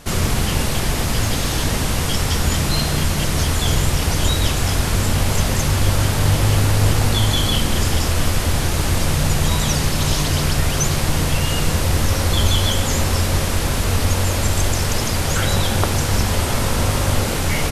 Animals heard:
Yellow-throated Euphonia